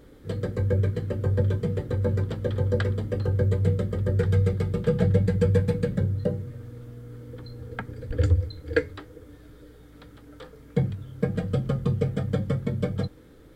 fan stop
Contact mic on the rafter of a covered patio with a ceiling fan. I'm stopping the fan by banging my finger against the blades
bang, banging, rasp, rasping, rhythm, rhythmic, scraping, thump, thumping, whirring, wood, wooden